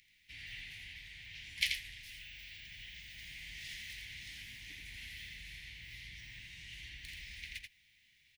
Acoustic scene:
bus